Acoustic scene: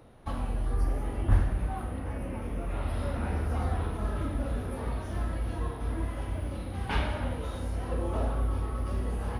cafe